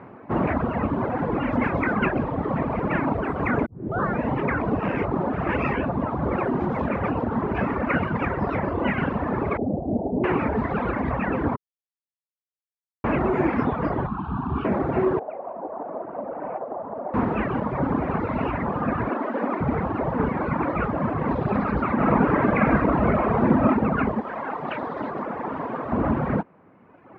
a murder of jackdaws
Despite its menacing (for non-native English speakers, at least) title, it's just a minute-long clip with jackdaws clattering. There was a huge flock of them circling above the slums I reside in, so I took the chance. A usual drone from nearby streets and a murmur of a group of janitors standing in the distance are heard as well. Recorded in the Moscow, at around 9am.
jackdaw, city, nature, drone, murmur, ambience, birds, field-recording